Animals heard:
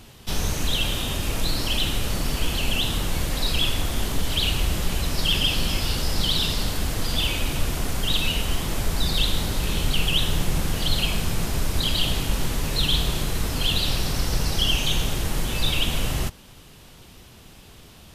Black-throated Blue Warbler, Black-throated Green Warbler, Ovenbird, Red-eyed Vireo